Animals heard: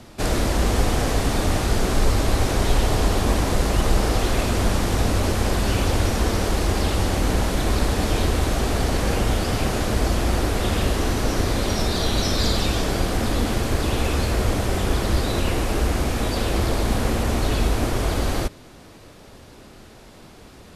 Common Yellowthroat, Red-eyed Vireo